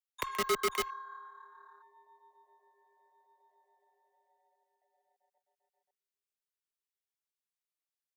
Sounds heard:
chink and clink, glass